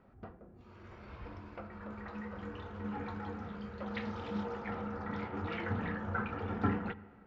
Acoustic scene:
restroom